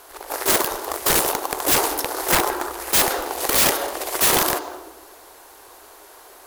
Gravel walk
A recording of me walking on pretty big, and rough gravel.
gravel, Stone, Nature, Walkcycle, Rock